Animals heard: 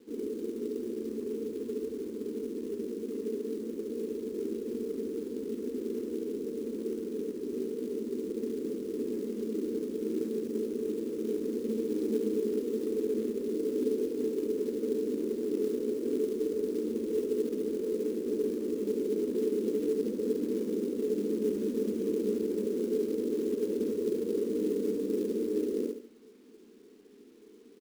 Black-capped Chickadee